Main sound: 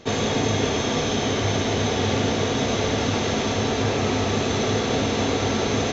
fan